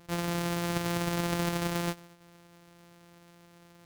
Tape Rewind #1
This is a tape rewind sound, made by taking a short snippet of music, messing around with the speed of the audio (audacity "sliding stretch", to be specific) and then speeding it up to sound like those stock sound effects of "tape rewinds" (looking at you, sound ideas 30 years ago in the early 90s.)
cassette, forward, pitch, recorder, rewind, shift, tape, tape-rewind